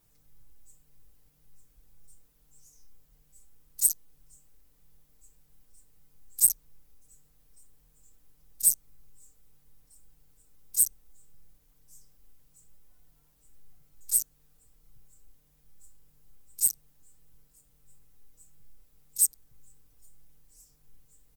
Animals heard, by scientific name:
Eupholidoptera garganica